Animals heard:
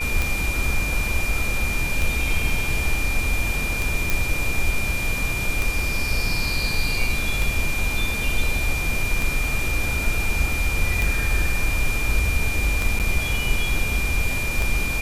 Hermit Thrush, Pine Warbler, Wood Thrush